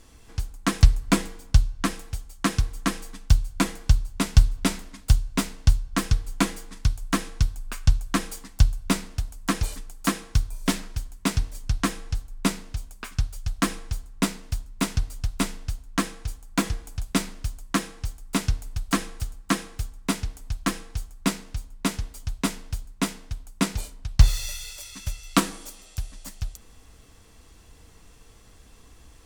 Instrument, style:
drum kit, rock